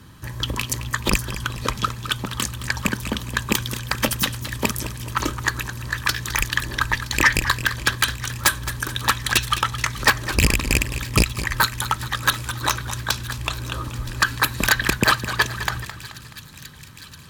licking a lollipop